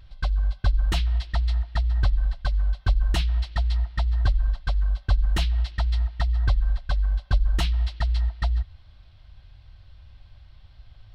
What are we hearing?
Sounds better downloaded. Remember to rate and follow for more ^_^